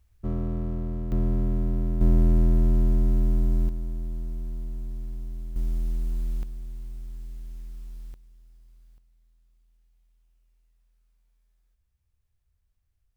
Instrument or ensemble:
fm piano